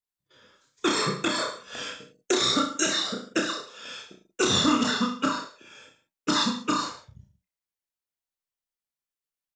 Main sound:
cough